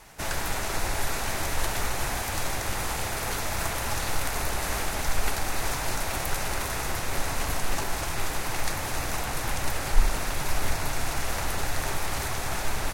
spring-squall
Recorded this brief squall (wind, rain and hail) on my back porch in Salem, Oregon. Recorded with Edirol R-09 HR using it's built-in stereo mic.